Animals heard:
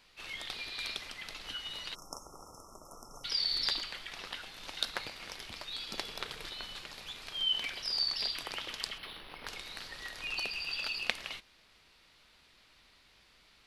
Apapane, Iiwi